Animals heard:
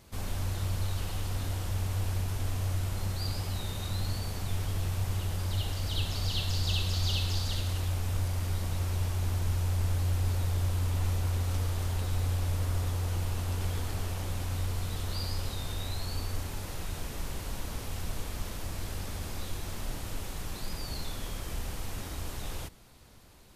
Blue-headed Vireo, Eastern Wood pewee, Ovenbird